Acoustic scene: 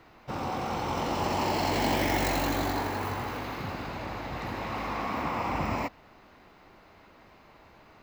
street